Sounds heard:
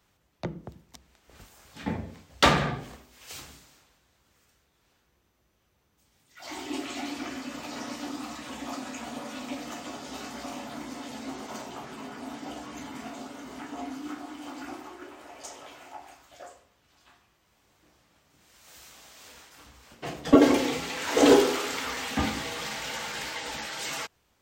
running water, toilet flushing